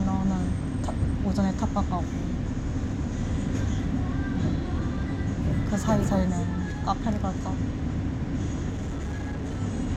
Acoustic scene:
bus